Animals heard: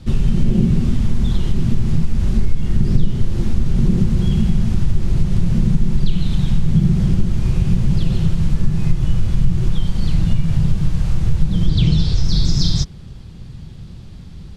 Blue-headed Vireo, Hermit Thrush, Ovenbird